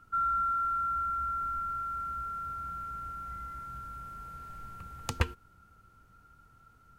A close recording of an recepcion bell that made the mics of my Zoom H4n get a strange resonance